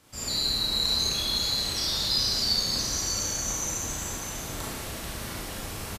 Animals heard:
Winter Wren